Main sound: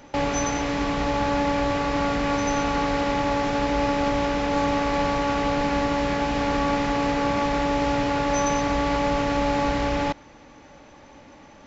fan